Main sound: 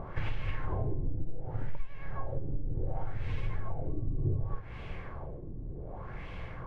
mosquito